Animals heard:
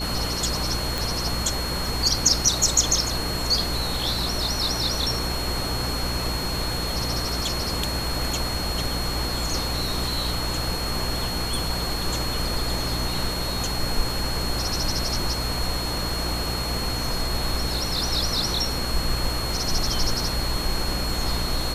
MacGillivray's Warbler, Mountain Chickadee, Wilson's Warbler